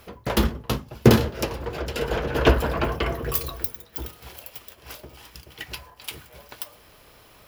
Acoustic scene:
kitchen